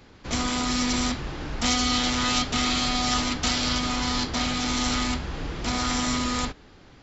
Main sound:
slide rail